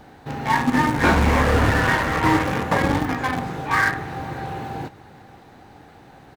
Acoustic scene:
elevator